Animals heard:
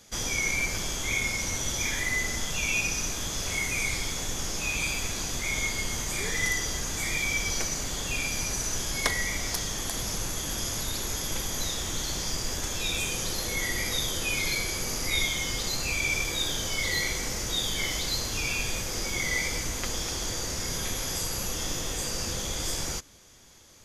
Amazonian Motmot, Hauxwell's Thrush